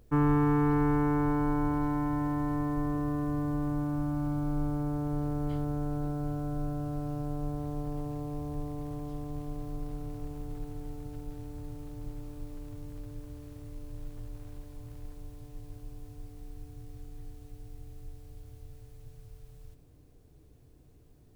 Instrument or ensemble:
grand piano